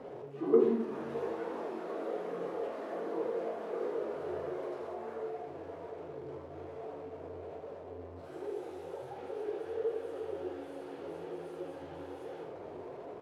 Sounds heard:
running water, toilet flushing